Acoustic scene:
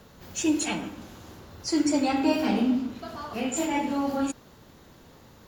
subway station